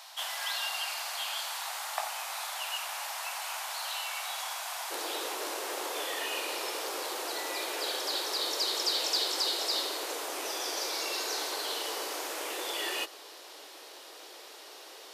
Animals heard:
American Robin, Chestnut-sided Warbler, Ovenbird, Pine Warbler, Scarlet Tanager, Wood Thrush